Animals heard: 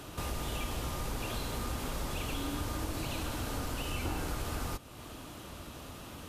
Red-eyed Vireo